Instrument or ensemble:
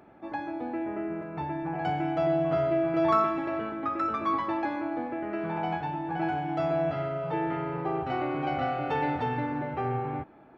solo piano